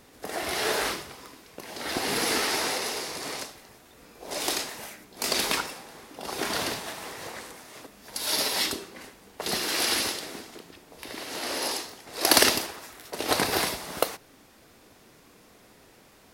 Curtains Heavy
Curtains being used.
open, heavy, house, curtains